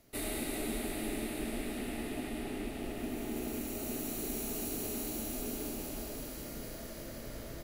DABEL Jérémy 2016 2017 screamOfSouls
An ambient sound that creates a ghostly atmosphere where souls are screaming from beyond.
I used the sound of someone who chews gum and a sound of a scary laugh, I added the Paulstrech effect on both of them to create this ghostly atmosphere. I optimized the result by adding some reverb and by low or high pitching them.
• Typologie (Cf. Pierre Schaeffer) : continu varié (V)
• Morphologie (Cf. Pierre Schaeffer) :
1. Masse : son cannelés
2. Timbre harmonique : perçant
3. Grain : lisse
4. Allure : sans vibrato
5. Dynamique : douce
6. Profil mélodique : variation serpentine
7. Profil de masse : site, différentes variations
ambiant, creatures, creepy, fear, fearful, ghost, ghostly, halloween, haunted, horror, nightmare, nowhere, paranormal, phantom, scary, sinister, spectre, thriller